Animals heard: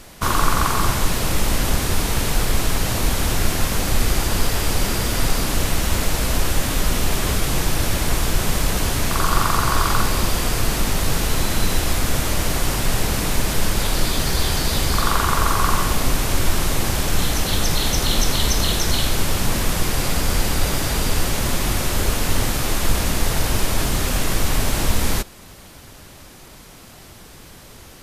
Black-throated Green Warbler, Dark-eyed Junco, Northern Flicker, Ovenbird